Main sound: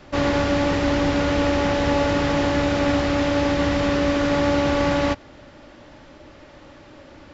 fan